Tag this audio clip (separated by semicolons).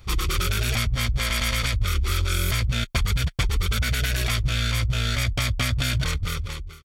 music; melody; 8-bit; video; samples; hit; synth; synthesizer; chords; drums; sounds; game; drum; loop; awesome; sample; loops; digital